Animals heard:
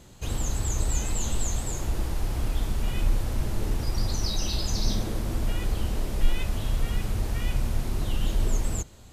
Black-and-white Warbler, Canada Warbler, Red-breasted Nuthatch, Red-eyed Vireo